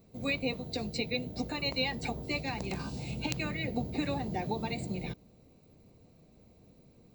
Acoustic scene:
car